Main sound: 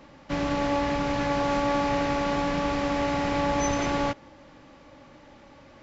fan